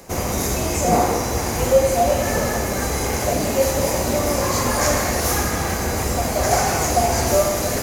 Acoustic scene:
subway station